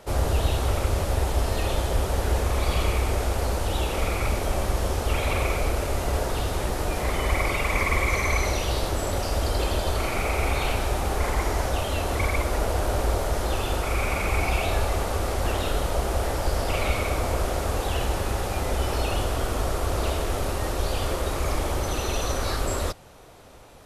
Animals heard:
Red-eyed Vireo, Song Sparrow, Wood Thrush